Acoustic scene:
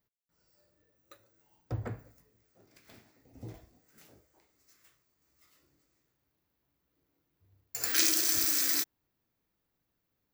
restroom